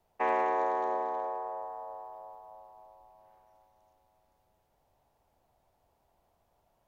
Metal bar suspended and hit with a stone.
long, metallic